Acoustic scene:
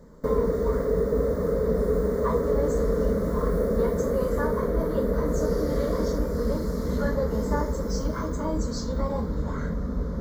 subway